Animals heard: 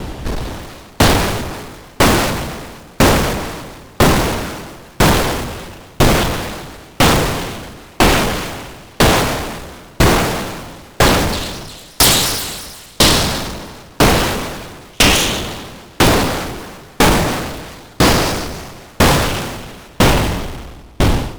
Black-throated Blue Warbler, Eastern Wood pewee, Ovenbird, Red-eyed Vireo, Scarlet Tanager